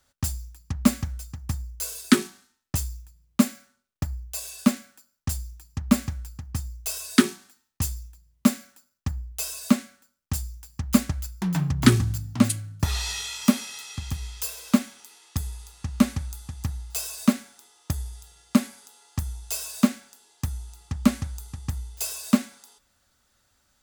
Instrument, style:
drum kit, funk